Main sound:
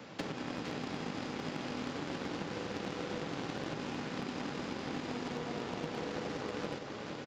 slide rail